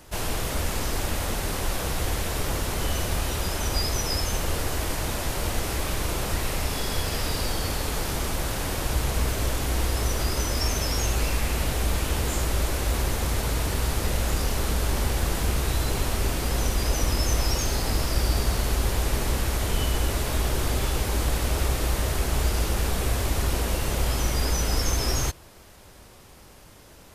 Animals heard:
Hermit Warbler, Orange-crowned Warbler